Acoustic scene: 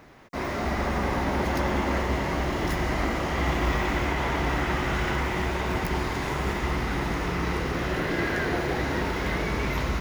residential area